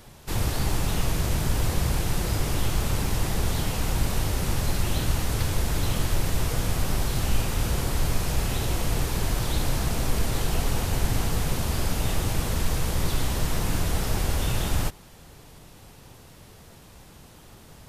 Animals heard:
Red-eyed Vireo